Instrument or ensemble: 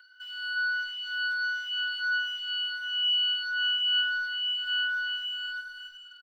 oboe